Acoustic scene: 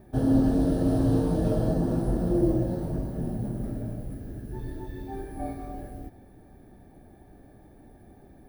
elevator